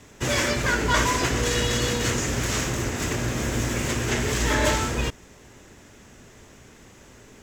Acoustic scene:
restaurant